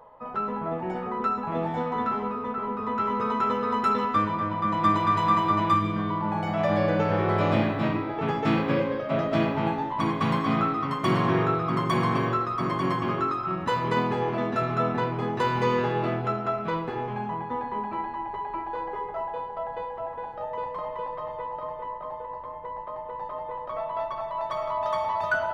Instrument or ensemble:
solo piano